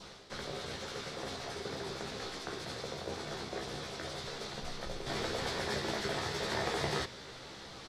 I let water inside my bathtub. For that I use the shower head and the tap. This recording was made with a Zoom H2.